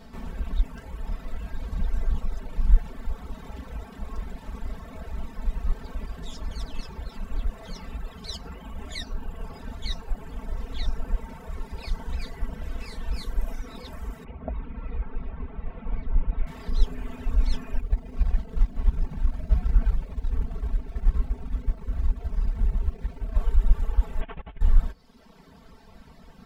city park Tel Aviv Israel
city park in Tel Aviv Israel